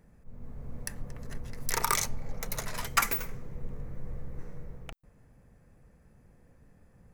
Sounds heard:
coin (dropping), domestic sounds and home sounds